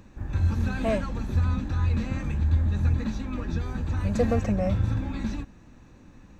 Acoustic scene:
car